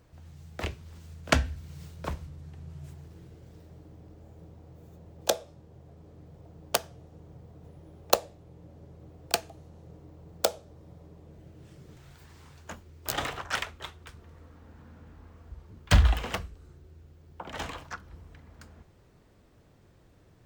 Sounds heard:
footsteps, light switch, window open close